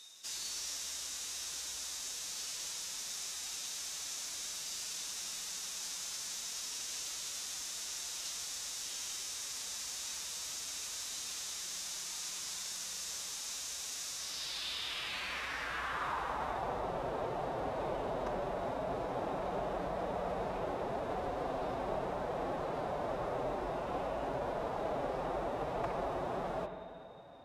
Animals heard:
Black-throated Green Warbler, Red-eyed Vireo